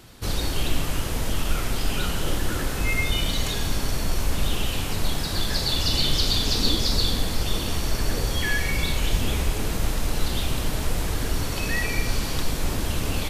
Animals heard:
American Crow, Dark-eyed Junco, Ovenbird, Red-eyed Vireo, Wood Thrush